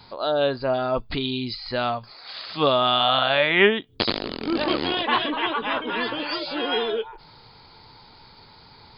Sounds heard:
laughter, human voice